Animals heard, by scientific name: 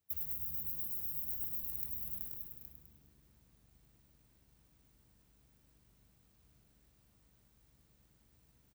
Platycleis affinis